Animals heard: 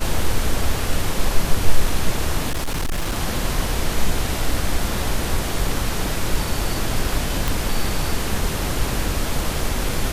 Black-throated Green Warbler